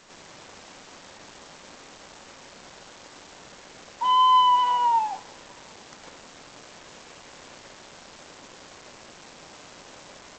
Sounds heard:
bird, wild animals, animal